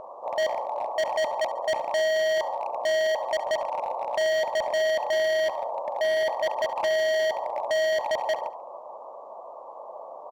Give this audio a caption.
"KE4DYX DE K0GDD" sent via morse code over the 20 meter band during a QRP QSO.